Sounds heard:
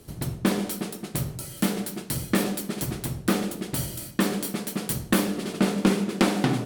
drum, drum kit, percussion, musical instrument, music